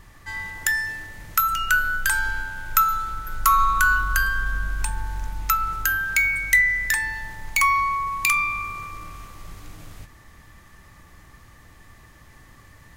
A stereo recording of an old music box playing Brahms' Lullaby. The music box hung above my crib in the late 80s!